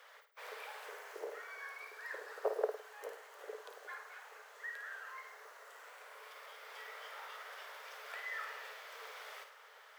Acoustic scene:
residential area